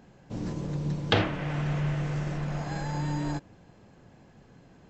Spectre Ambient Soundscape
nightmare, spectre, phantom, Dreamscape, bogey, ghost, suspense, terrifying, anxious, horror, scary, Ambient, haunted, halloween, drama, spooky, thrill, fearful, terror, sinister, fear, dramatic, creepy